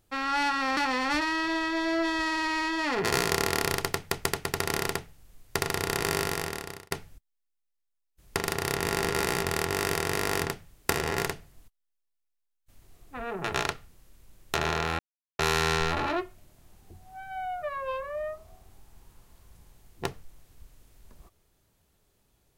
squeay creaking door
close-door, field-recording, open-door